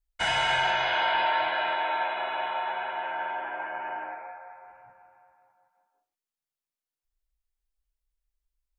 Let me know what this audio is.
This Hit was recorded by myself with my mobilephone in New York.